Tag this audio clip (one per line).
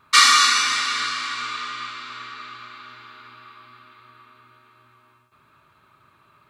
china
cymbal
drum
heavy
kit
metal
octagon
rockstar
tama